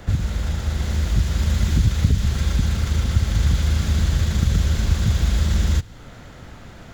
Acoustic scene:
street